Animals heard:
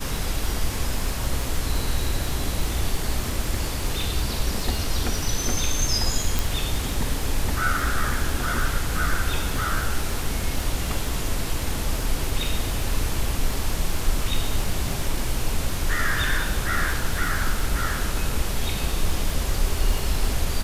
American Crow, American Robin, Black-throated Green Warbler, Ovenbird, Winter Wren